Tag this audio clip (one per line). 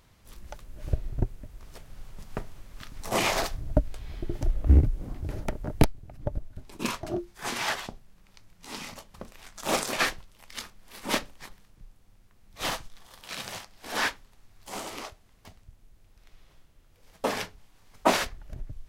floor
foot
london
house
scraps